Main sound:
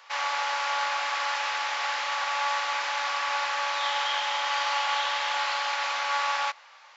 fan